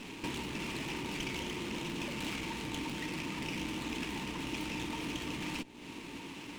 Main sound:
pump